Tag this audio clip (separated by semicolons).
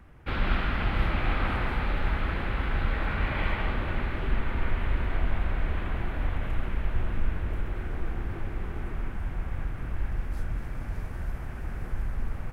airplane; airport; aeroplane; takeoff; flight; cargo; jet; runway; engine; field-recording; take-off; aircraft; antonov; aviation; plane